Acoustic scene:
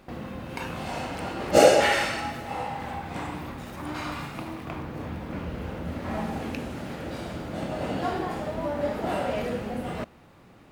restaurant